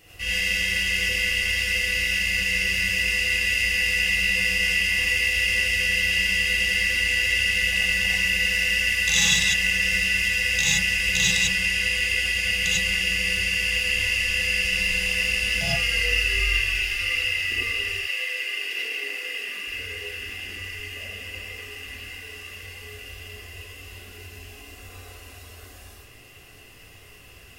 A Quantum hard drive manufactured in 1998 close up; spin up, writing, spin down.